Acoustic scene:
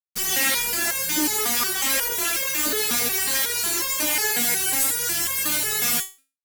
restroom